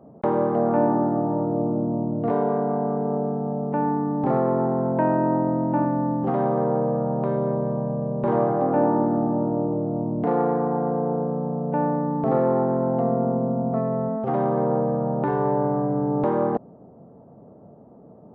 morning- epiano riff 1
Chords are D#maj7, Gm, F, Cm7. 120 bpm.
Progression, Chords, Soft, Chill, E-Piano, Piano, Preset, Lo-Fi, Full, Advanced, Bells